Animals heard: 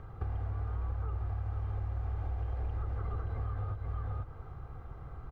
Canada Goose